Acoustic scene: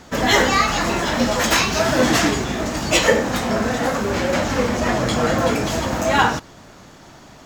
restaurant